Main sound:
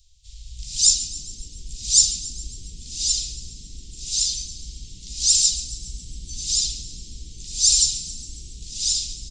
slide rail